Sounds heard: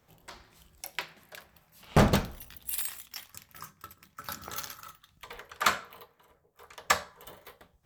door open close, keychain